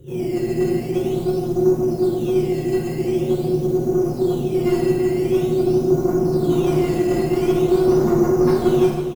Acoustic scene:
subway